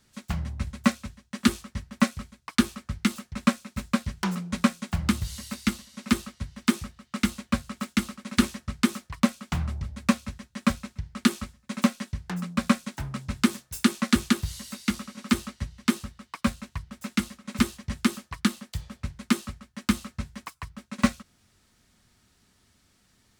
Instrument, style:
drum kit, neworleans